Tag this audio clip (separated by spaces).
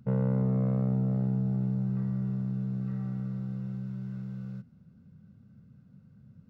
amp chords distortion guitar miniamp power-chords